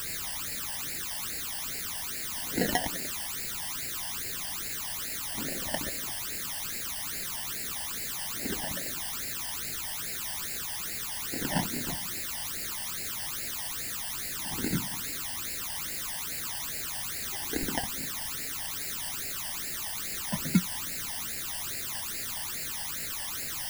Underwater Movement
These are some hydrophone recordings I made for a game-jam project.
ambience, field-recording, ocean, one-shot, underwater, water